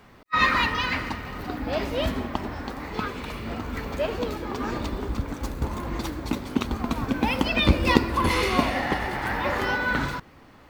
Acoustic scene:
park